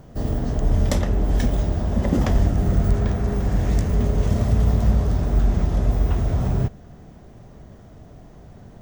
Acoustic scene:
bus